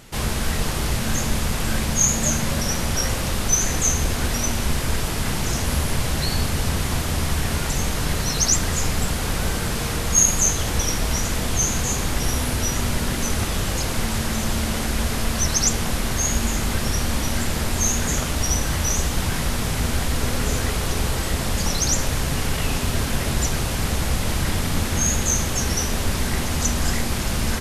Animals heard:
Cabanis's Wren, Rufous-tailed Hummingbird